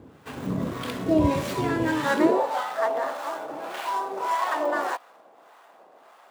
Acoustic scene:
cafe